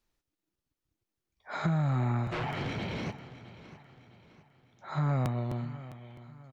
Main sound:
sigh